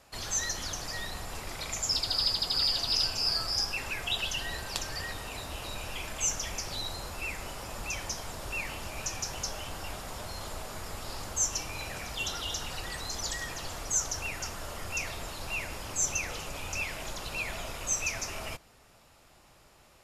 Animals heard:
Black-backed Puffback, Collared Sunbird